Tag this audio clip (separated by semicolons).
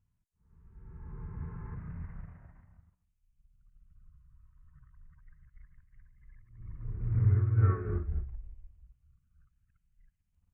animal; creature; growl